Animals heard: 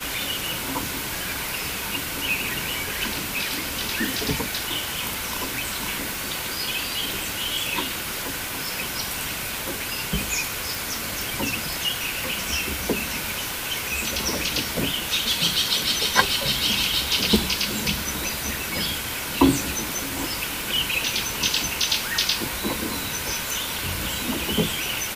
Gray-backed Camaroptera, Northern Puffback